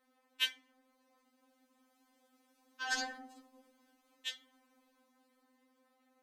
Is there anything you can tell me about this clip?
A metal gate latch opening then the gate closing afterwards.